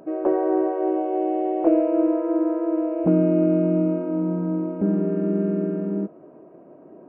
Short Piano Theme from a Absynth Piano i´ve created. Recorded with the builtin Recorder ... Lightly processed
Absynth, Keys, Piano, processed